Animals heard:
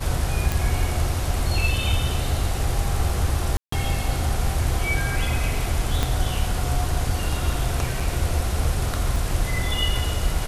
Wood Thrush